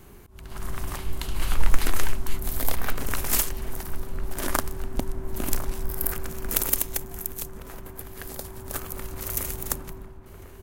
field notes, sounds of metal crashes
ambient, beating, experimentation, industrial, metal